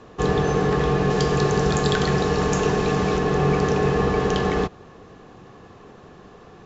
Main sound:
pump